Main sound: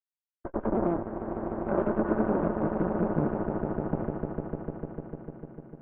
throat clearing